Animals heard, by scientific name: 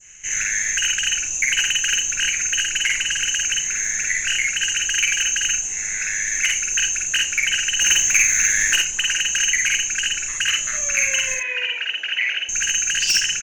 Dendropsophus minutus, Leptodactylus podicipinus, Physalaemus albonotatus, Pithecopus azureus